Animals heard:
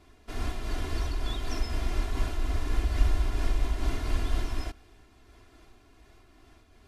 Yellow-fronted Canary